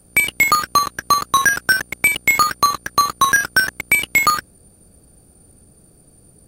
Nano Loop - Square 6
I was playing around with the good ol gameboy.... SOmethinG to do on the lovely metro system here in SEA ttle_ Thats where I LoVe.....and Live..!
gameboy, videogame, chiptunes, nanoloop, 8bit, drumloops